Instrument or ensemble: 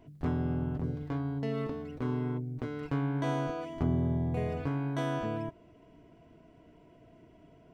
acoustic guitar